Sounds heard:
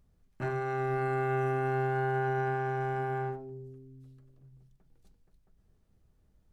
bowed string instrument, musical instrument, music